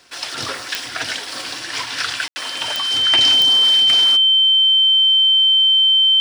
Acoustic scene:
kitchen